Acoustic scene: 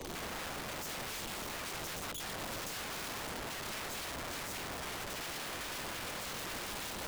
bus